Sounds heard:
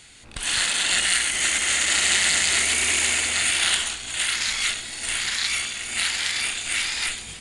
domestic sounds and home sounds